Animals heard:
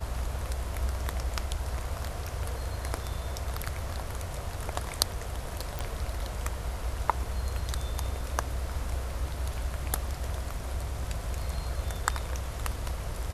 Black-capped Chickadee